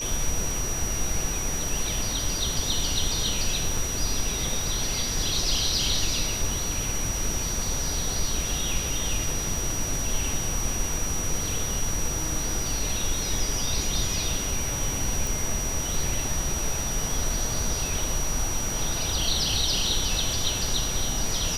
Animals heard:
Chestnut-sided Warbler, Eastern Wood pewee, Mourning Warbler, Ovenbird, Red-eyed Vireo, Veery